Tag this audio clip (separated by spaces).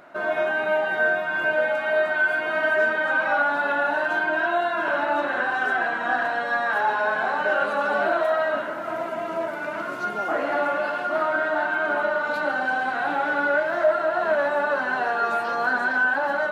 environment field-recording Grandbazaar street tram